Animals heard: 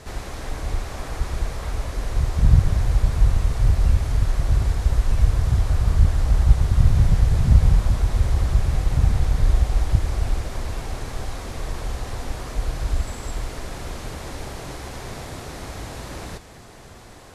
unidentified bird